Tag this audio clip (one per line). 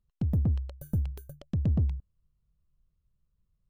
125-bpm
electro